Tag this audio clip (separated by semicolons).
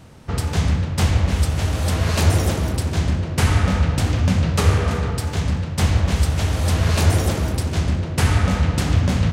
Cinematic; Movie; Action; Drum; Drums; Film; Percussion; Loop; 100bpm; Hollywood